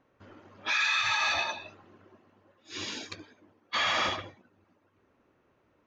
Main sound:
sigh